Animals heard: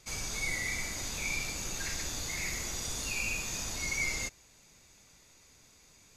White-necked Thrush